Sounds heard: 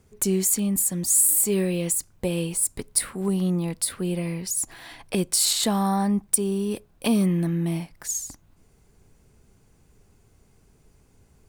female speech and woman speaking, human voice, speech